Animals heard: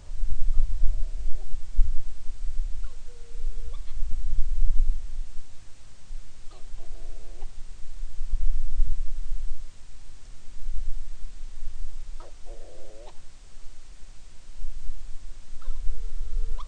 Hawaiian Petrel